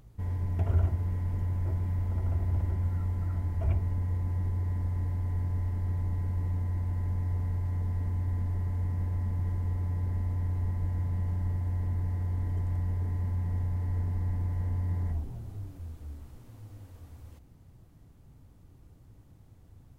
Xbox 360 Start & Stop (without start sound)
Just recorded my Xbox 360 from 2008 starting up and shutting down.
I record sounds of things, because I like their sound. Go ahead and use those.
dvd, 360, up, hdd, computer, shut, xbox360, startup, sound, spinning, start, shutdown, xbox, down, console